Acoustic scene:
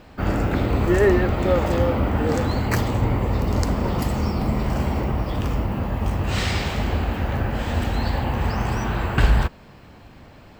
street